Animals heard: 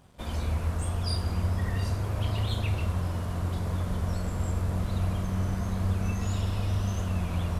Gray Catbird